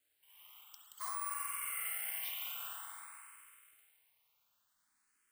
Yawn exclaiming (in Spanish): "ay, señor..."
I was going to record something, but that happened. I was going to not upload this one, because I perceive myself more dumb than yawning... But it may be useful for someone 🤷‍♂️ Comment if that's your case
bored, sleep, sleepy, tired, yawn